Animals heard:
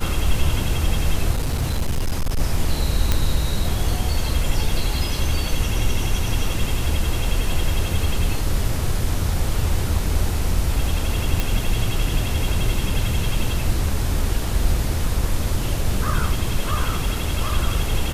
American Crow, Red-breasted Nuthatch, Winter Wren